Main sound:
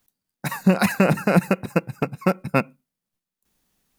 laughter